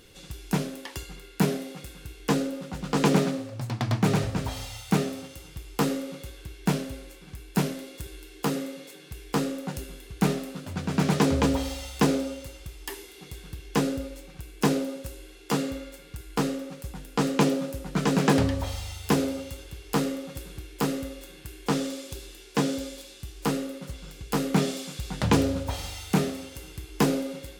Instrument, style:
drum kit, rock